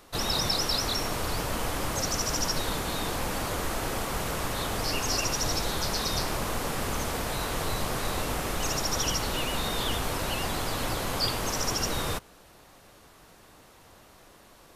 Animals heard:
Dusky Flycatcher, Fox Sparrow, MacGillivray's Warbler, Mountain Chickadee, Western Tanager